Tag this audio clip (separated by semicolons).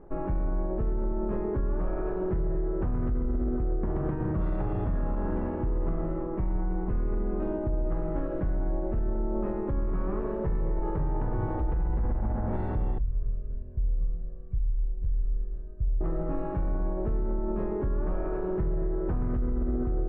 BPM; Music; 118; Bass; E-Major